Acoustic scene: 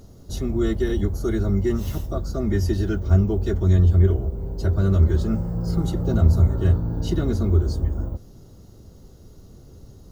car